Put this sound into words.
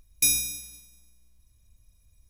Nord Drum TRIANGLE 1
Nord Drum mono 16 bits TRIANGLE_1
Drum, Nord, TRIANGLE1